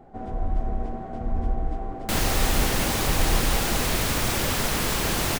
Cannon Charge MAC
Made in Audacity with a couple of stock sounds. Can be used for a big industrial machine or a huge mechanical rocket cannon.
Beeps at the end were taken from
lift, metal, cannon, bang, industrial, mechanical, artillery, Charge